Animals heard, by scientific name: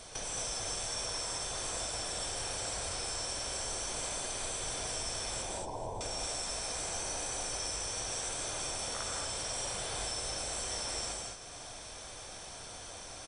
Phyllomedusa distincta